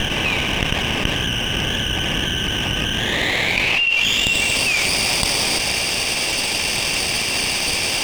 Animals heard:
American Crow, Baltimore Oriole